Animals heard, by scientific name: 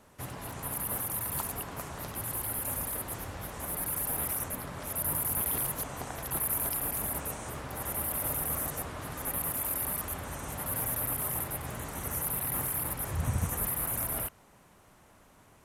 Myopsalta mackinlayi